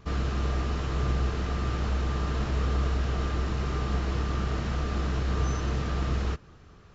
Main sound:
fan